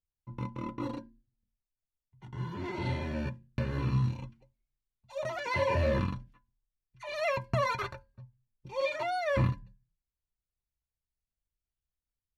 20180426 Sliding on wet glass
friction, glass, onesoundperday2018, slide, sliding, squeak, wet